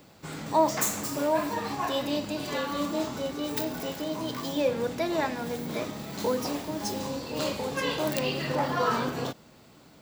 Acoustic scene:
cafe